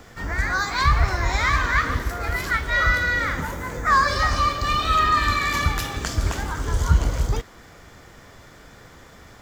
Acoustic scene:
park